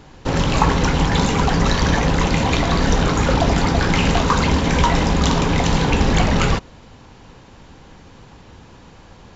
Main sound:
pump